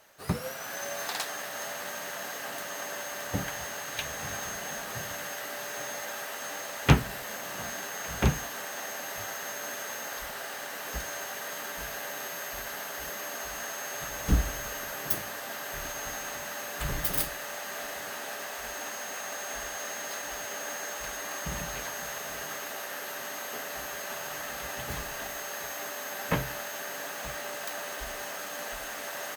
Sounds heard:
vacuum cleaner, wardrobe drawer open close, window open close